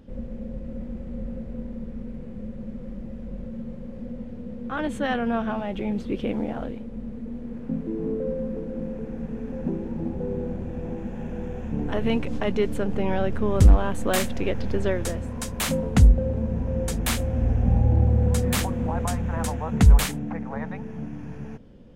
Solar fi musically is a derivation of hip hop lofi. Solar fi proposes the introduction of positive elements towards tomorrow or the near future in the lofi. It uses sounds borrowed from space music, from IDM, also considering Celtic melodies or from folklore instruments in general, to which to apply slow beats typical of lofi. These tracks are framed by recordings extracted from videos of live moments in contact with nature, extreme feats and explorations of wild worlds, usually made with action cameras